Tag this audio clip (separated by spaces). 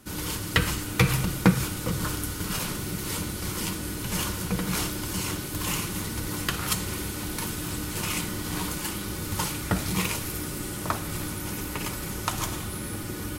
stereo zoom h4n